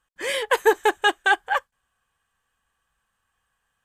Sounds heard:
chuckle and chortle, laughter, human voice